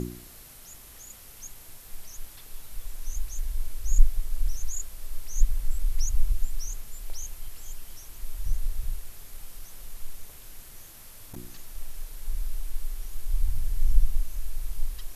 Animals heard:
Rock Wren, White-crowned Sparrow, unidentified bird